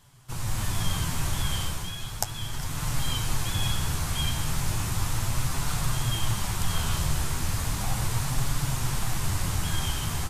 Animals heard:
Blue Jay